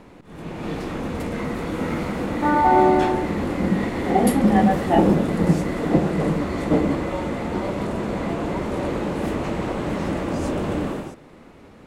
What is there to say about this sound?
U Bahn announcer Rosenthaler Platz inside U Bahn carridge